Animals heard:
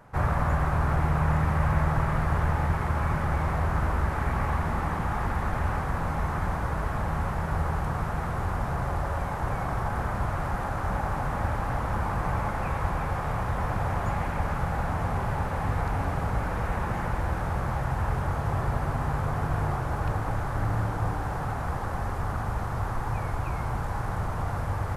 Tufted Titmouse